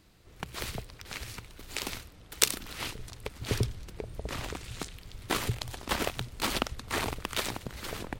Walking on snow in woods Figuried
Recorded this on my Tascam Dr60D using my Rode NTG2 Shotgun mic. Just me walking through some snow we got yesterday